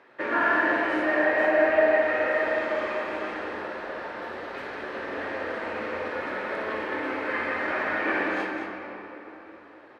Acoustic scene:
subway station